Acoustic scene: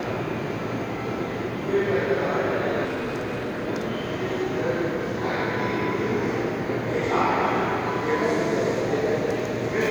subway station